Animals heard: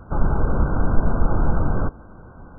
Ovenbird, Red-eyed Vireo